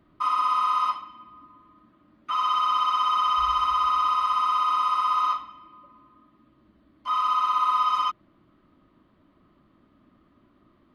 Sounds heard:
bell ringing, light switch, phone ringing